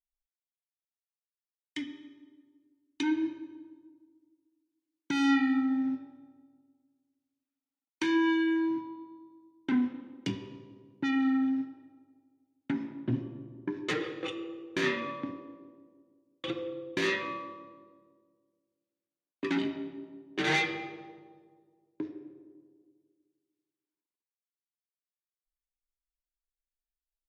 Sound was picked up by a contact mic clamped to the plastic box and put through a small amplifier.Mostly plucked sounds, but also some oddities in there where I have used pens or similar objects to scrape, and hit the elastic.
wierd, elastic, plastic, acoustic, contact-mic, contact-microphone, resonance, strange, plucked, rubber-band, experimental